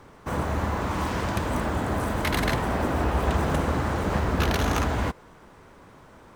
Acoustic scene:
street